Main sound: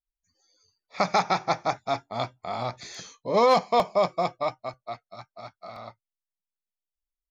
laughter